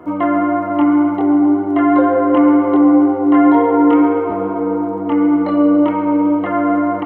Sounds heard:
piano, keyboard (musical), musical instrument, music